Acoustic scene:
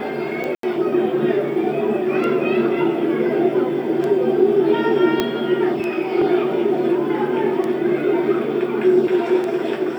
park